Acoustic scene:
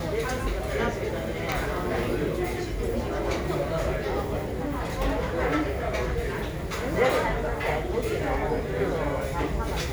crowded indoor